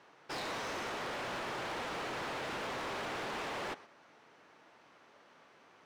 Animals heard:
Black-throated Blue Warbler